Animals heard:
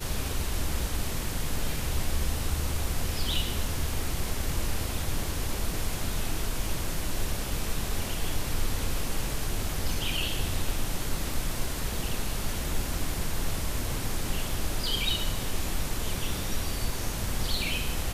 Black-throated Green Warbler, Red-eyed Vireo